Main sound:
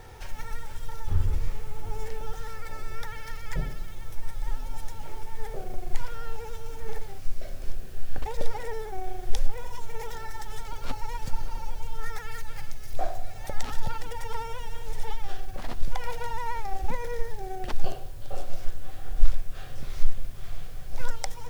mosquito